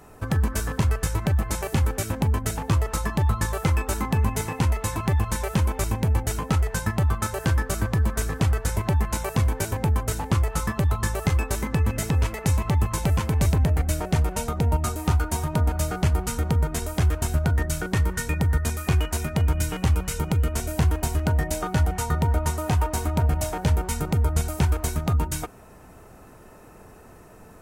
A speedy loop with arpeggios